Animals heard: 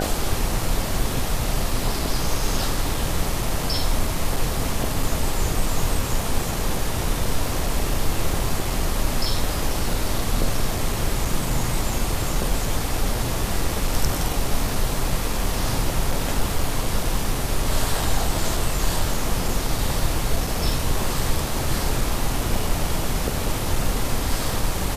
Blackburnian Warbler, Hairy Woodpecker, Northern Parula